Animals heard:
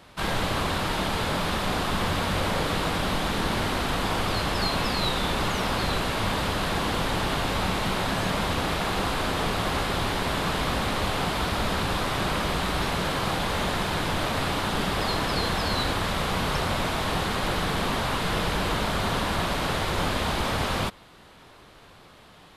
Cabanis's Ground-Sparrow